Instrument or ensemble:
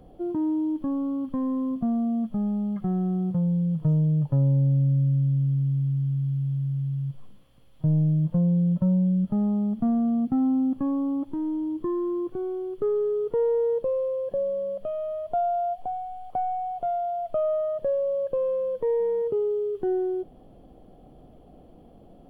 electric guitar